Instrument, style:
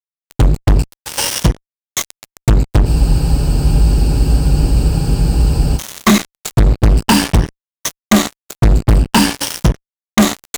drum kit, funk